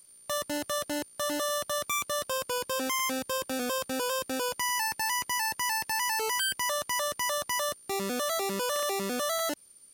LSDJ At its best (well... ) I just bought the thing. Lay off these rythms Kids....
c64, chiptunes, glitch, kitchen, little, lsdj, me, nanoloop, sounds, table